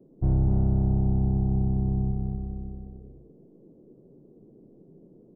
Acid Bass: 110 BPM C2 note, not your typical saw/square basslines. High sweeping filters in parallel Sampled in Ableton using massive, compression using PSP Compressor2 and PSP Warmer. Random presets, and very little other effects used, mostly so this sample can be re-sampled. 110 BPM so it can be pitched up which is usually better then having to pitch samples down.
synth, dub-step, bpm, acid, hardcore, noise, porn-core, glitch-hop, synthesizer, electro, effect, rave, bounce, processed, techno, sound, 808, trance, house, dance, 110, electronic, sub